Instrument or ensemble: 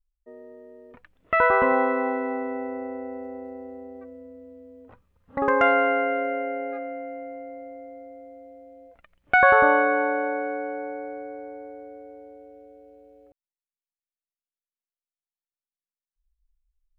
electric guitar